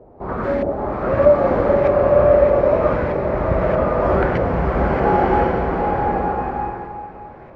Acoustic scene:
restaurant